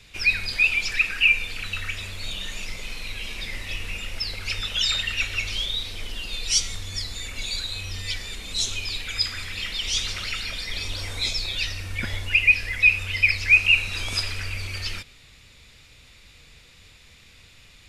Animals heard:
Apapane, Hawaii Amakihi, Iiwi, Omao, Red-billed Leiothrix